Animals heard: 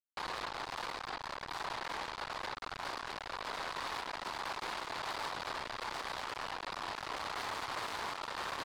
Black-throated Green Warbler